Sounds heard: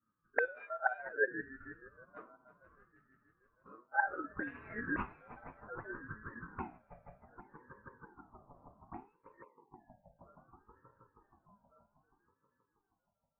bell ringing, footsteps, wardrobe drawer open close